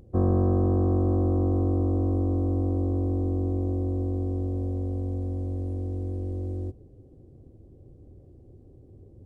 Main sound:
piano